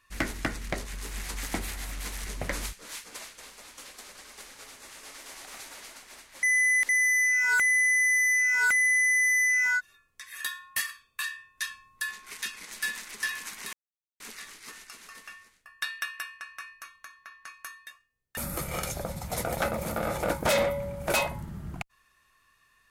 SonicPostcard MB JasonAmadu
Here's the SonicPostcard from Jason & Amadu , all sounds recorded and composition made by Jason & Amadu from Mobi school Ghent Belgium
belgium, city, ghent, mobi, rings, sonicpostcards